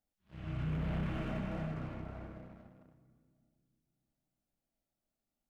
Mailinbox2017-love from her
System or Application Message or Notification
inbox, long, mail, psychedelic, science-fiction, smooth, unobtrusive